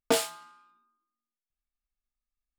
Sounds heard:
snare drum, drum, percussion, musical instrument, music